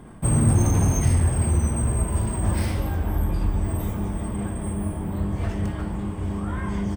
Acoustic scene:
bus